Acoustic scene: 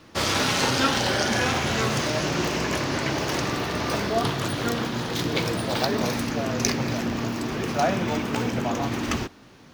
residential area